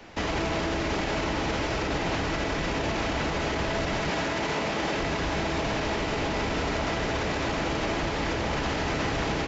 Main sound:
fan